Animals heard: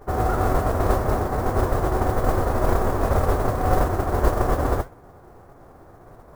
American Crow